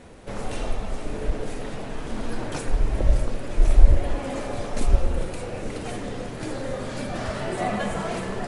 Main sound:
ship or boat